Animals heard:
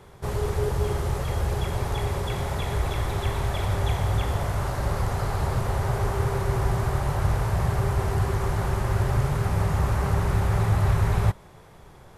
Northern Cardinal